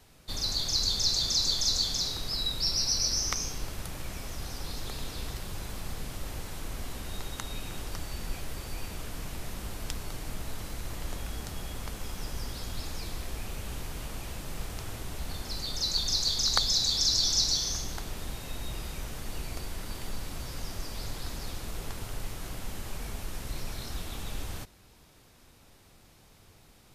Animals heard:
Black-throated Blue Warbler, Chestnut-sided Warbler, Mourning Warbler, Ovenbird, White-throated Sparrow